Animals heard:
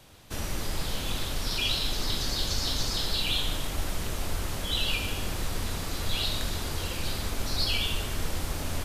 Ovenbird, Red-eyed Vireo